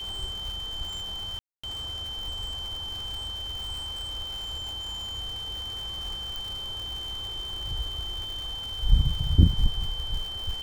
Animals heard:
Cedar Waxwing